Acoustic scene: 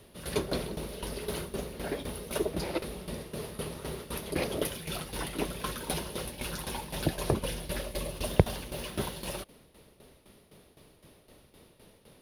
kitchen